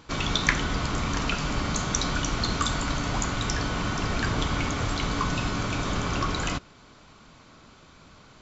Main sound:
pump